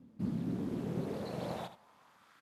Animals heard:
Eurasian Skylark, Hawaii Amakihi